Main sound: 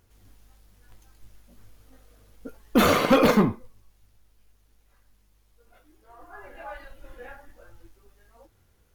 cough